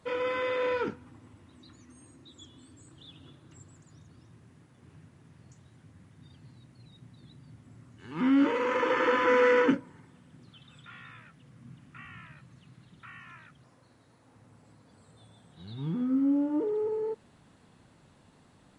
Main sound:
cow moo